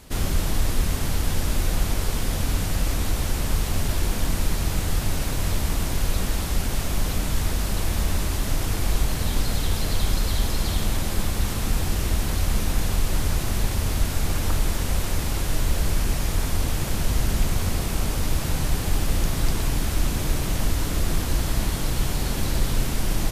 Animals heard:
Ovenbird